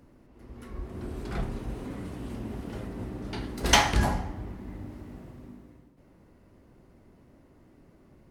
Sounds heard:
sliding door, slam, door, domestic sounds and home sounds